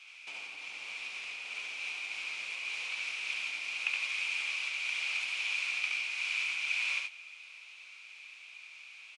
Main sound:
thunder